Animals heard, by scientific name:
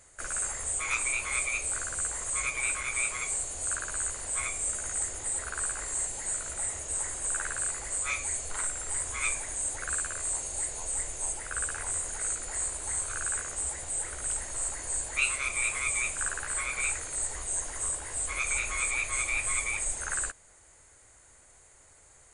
Boana albomarginata, Phyllomedusa distincta